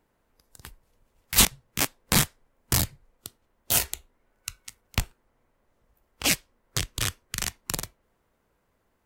Fabric ripping and tearing